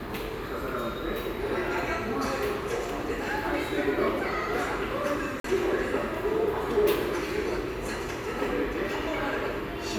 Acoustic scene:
subway station